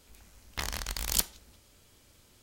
record, Quick browsing
book, browsing